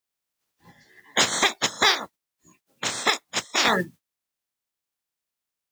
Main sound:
cough